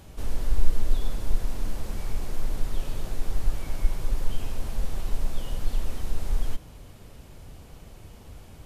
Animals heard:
American Robin, Blue-headed Vireo